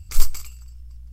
Percussion kit and loops made with various baby toys recorded with 3 different condenser microphones and edited in Wavosaur.
kit, percussion, shake, tamborine, toy